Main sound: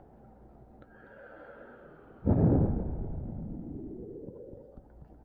sigh